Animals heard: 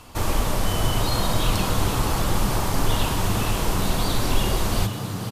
Hermit Thrush, Red-eyed Vireo